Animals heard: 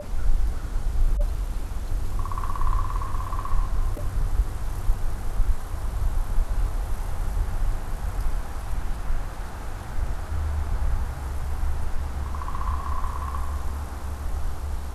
unidentified bird